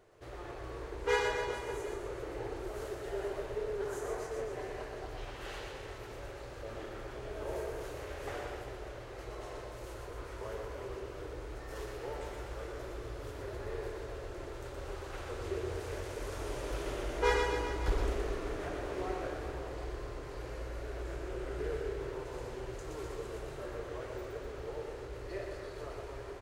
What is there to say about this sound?
Puerto Vallarta4 part1
First half of a binaural field recording of street sounds outside an internet/coffee shop in old town Puerto Vallarta,Mexico. Location is at the intersection of Olas Altas and Basillo Badillo streets. Recorded on a Sony minidisc MZ-N707. Microphone is homemade consisting of Panasonic capsules mounted into headphones.
binaural, city, field-recording, street